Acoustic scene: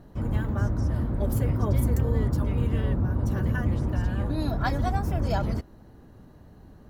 car